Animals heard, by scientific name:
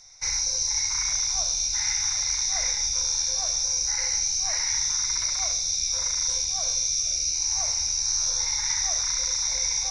Boana albopunctata, Boana lundii, Physalaemus cuvieri